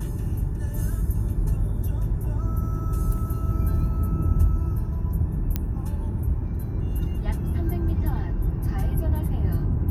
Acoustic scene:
car